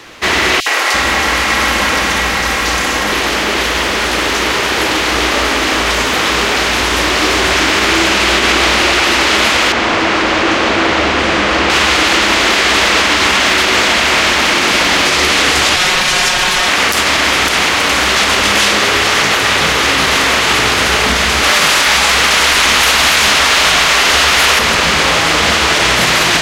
Sound of a soft rain on a street and a car drive by
rain, street, car